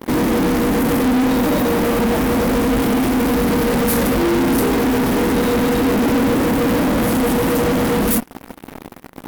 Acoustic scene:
subway station